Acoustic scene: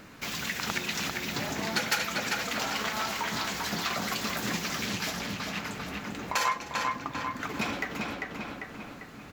kitchen